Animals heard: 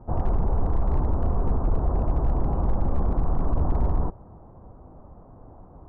Red-eyed Vireo, Winter Wren